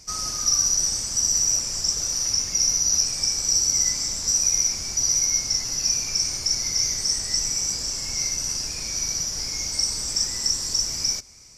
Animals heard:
Hauxwell's Thrush, Screaming Piha